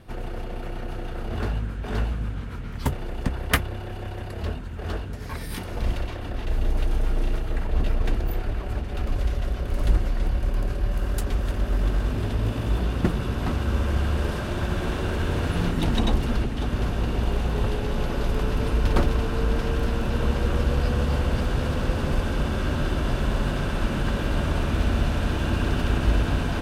Two dogs, a human, a Land Rover Defender and the road.